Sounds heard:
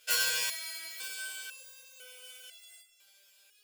hi-hat, cymbal, percussion, musical instrument, music